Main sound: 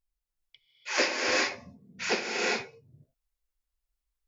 sniff